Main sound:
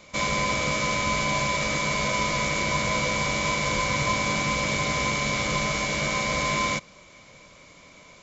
pump